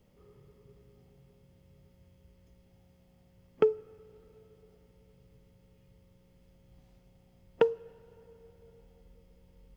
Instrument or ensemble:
electric guitar